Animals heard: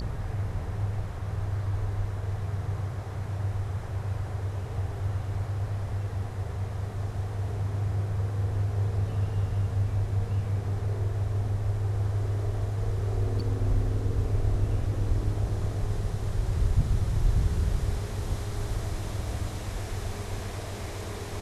unidentified bird